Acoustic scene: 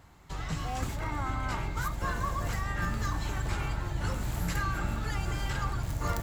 car